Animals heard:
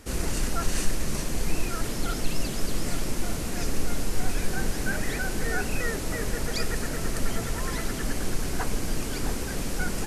Erckel's Francolin, Hawaii Amakihi